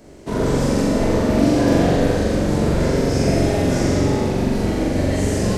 Crowd Walla, Rijksmusem, Amsterdam, NL
Couple of separate recordings in one file, museum goers admiring Rembrandt and the like...
atrium, chatter, crowd, hall, indistinct, murmur, murmuring, museum, people, reverb, rhubarb, walla